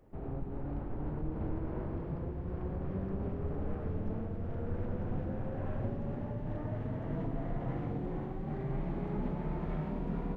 Abstract Spaceship A01, Ascending
Audio from my new sound effects library - "Abstract Spaceships" - with various spaceship sounds created without using jet plane recordings. Several metal tins were scraped with a violin bow, combined together, and pitch shifted to create this ascending spacecraft sound.
An example of how you might credit is by putting this in the description/credits:
The sound was recorded using a "H6 (XY) Zoom recorder" on 27th January 2018.